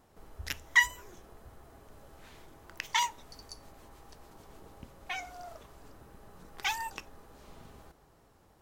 cat chirp
Queen Felicia is very comfy in my lap and makes tiny contented chirping sounds.